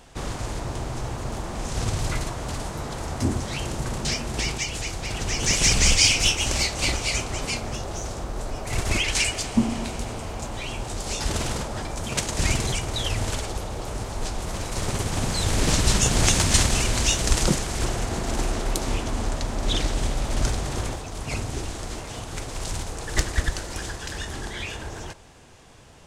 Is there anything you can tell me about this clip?
Slightly abstract ambience of birds flying, wings flapping.